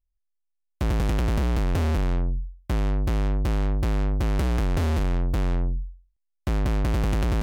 8-bit Gabber Hardcore Kick
Kicks from my 8-bit inspired gabber track. Distorioneee.
rhytm, rhythmic, electronic, distorted, song, hakkuh, rhythm, hakken, techno, bassy, hardcore, 8, chiptune, eight, gabber, bits, 8-bit, distortion, bass, track, gabba, chip, 8-bits, bit, lo-fi, house, beat, electro, eight-bit, sega